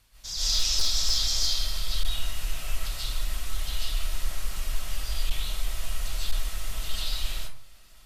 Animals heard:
Ovenbird, Red-eyed Vireo